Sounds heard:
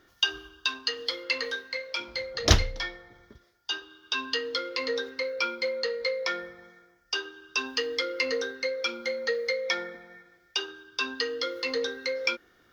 door open close, phone ringing